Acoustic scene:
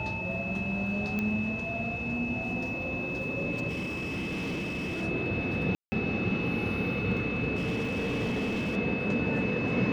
subway